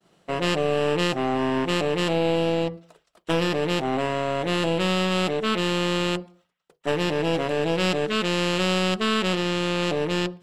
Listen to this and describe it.
Saxophone 2 - Tenor (unprocessed)
Konk Zooben low tenor saxophone melody.